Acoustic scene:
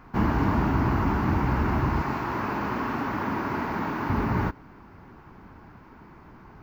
street